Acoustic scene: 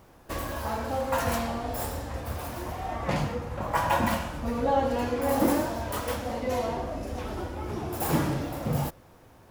restaurant